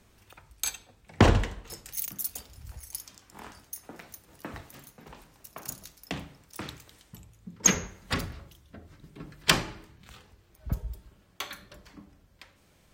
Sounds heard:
door open close, footsteps, keychain, window open close